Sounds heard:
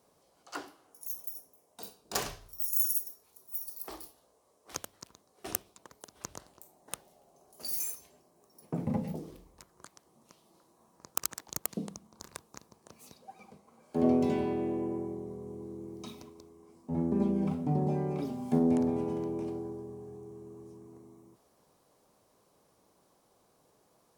door open close, keyboard typing, keychain, light switch